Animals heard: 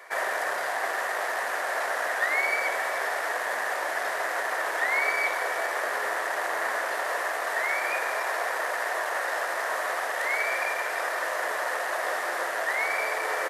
Great Crested Flycatcher